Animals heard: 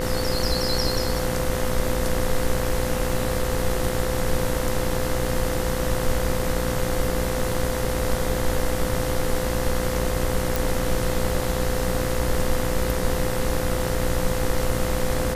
Yellow-rumped Warbler